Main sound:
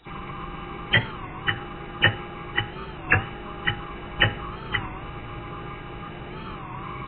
valve